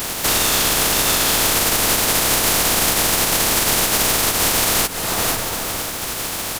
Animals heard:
American Crow, Blue Jay